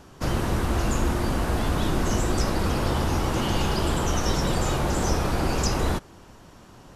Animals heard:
Rufous-capped Warbler